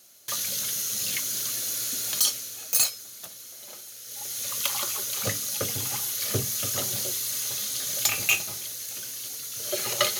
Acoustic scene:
kitchen